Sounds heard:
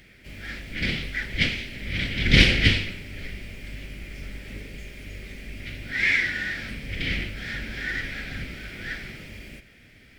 wind